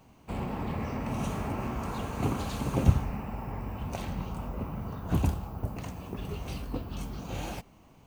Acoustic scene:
residential area